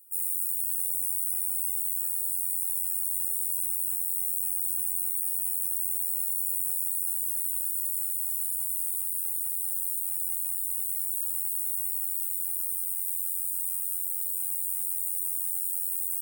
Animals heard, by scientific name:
Ruspolia nitidula